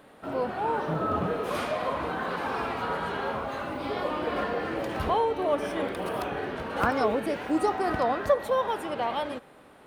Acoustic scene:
crowded indoor